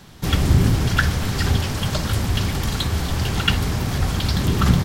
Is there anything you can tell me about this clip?
Running water, thunder, rain building up and dying down. Recorded with Zoom H2